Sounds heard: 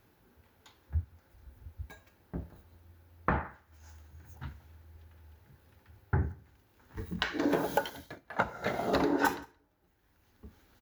wardrobe drawer open close